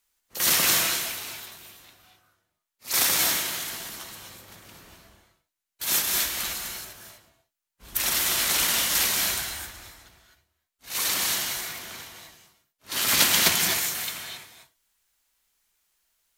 S Amb HittingBushes Mono 02
Hitting some bushes.
Bush, Bushes, Field-Recording, Hit, Leaves, Park, Trees